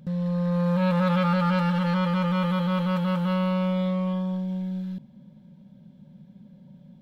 A clarinet sound of a F2 (175 Hz) anf F#2 (185 Hz) performing a vibrato.
Clarinet, mono, F, F2, 2